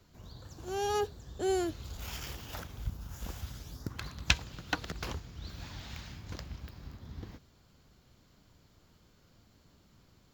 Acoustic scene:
park